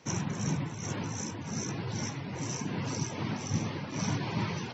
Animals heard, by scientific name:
Chorthippus mollis